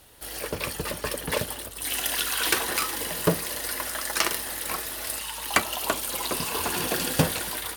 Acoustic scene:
kitchen